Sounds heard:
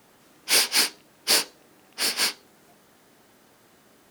respiratory sounds